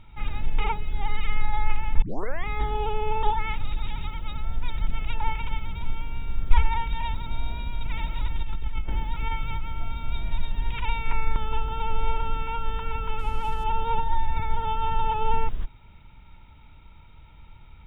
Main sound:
mosquito